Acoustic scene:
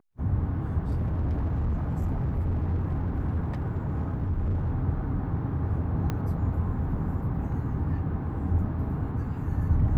car